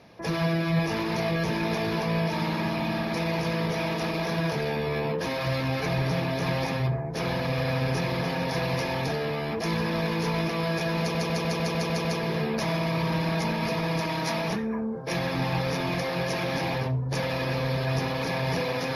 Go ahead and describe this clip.
Slow Creepy Rock Louder Version
Slow creepy rock I created original with Gibson Les Paul Electric guitar. I made for games or videos can be looped.
electric-guitar, game, guitar-music, music, original, streaming, video